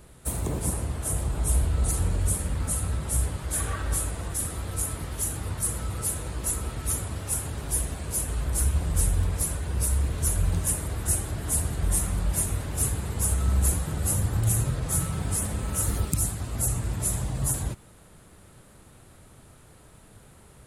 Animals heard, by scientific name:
Yoyetta repetens